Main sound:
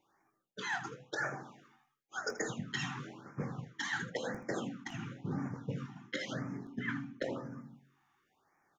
cough